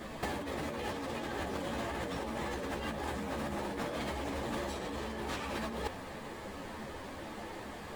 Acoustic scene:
restaurant